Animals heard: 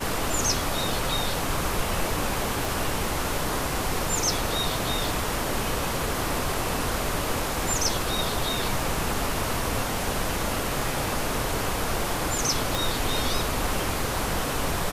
Green-tailed Towhee, Mountain Chickadee